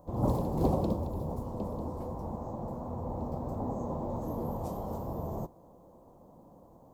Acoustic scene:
bus